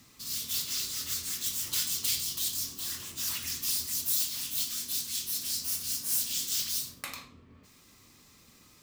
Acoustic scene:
restroom